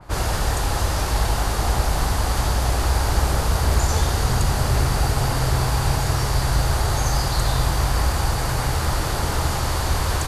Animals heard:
Black-capped Chickadee